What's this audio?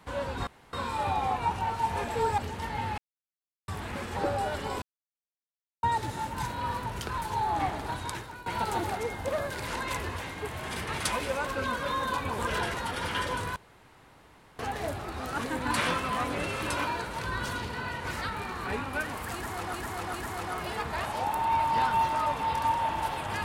domingo familiar por la educacion 09 - saliendo del parque
saliendo del parque
desmantelando rejas
liberen a los caballos tortura animal
batucadas
caminando por arcilla
de fondo un bingo
chile, crowd, domingo, educacion, estudiantil, familiar, jail, movimiento, ohiggins, park, parque, publico, recital, rejas, santiago